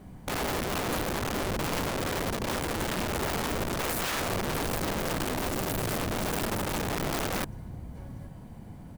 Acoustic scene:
car